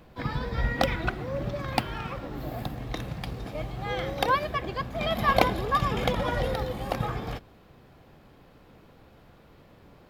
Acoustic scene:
park